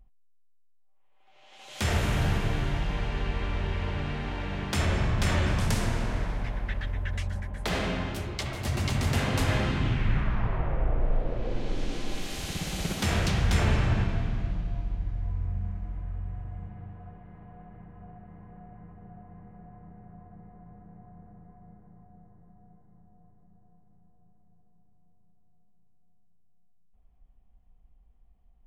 Action Cue
Used Kontakt, Damage Zero-g processed through Alchemy.
Had this uploaded already awaiting moderation, but decided to re-master it just a touch.